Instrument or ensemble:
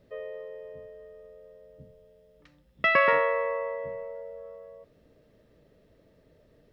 electric guitar